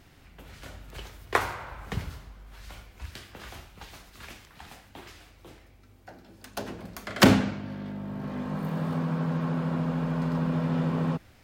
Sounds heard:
footsteps, microwave